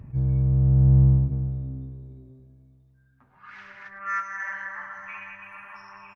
A gentle pad with high metallic/watery sounds.
distant, drip, pad